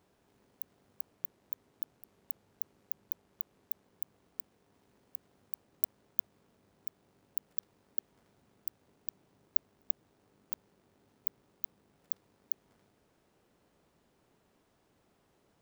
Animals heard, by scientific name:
Cyrtaspis scutata